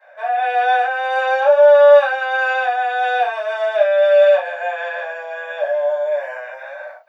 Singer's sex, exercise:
male, scales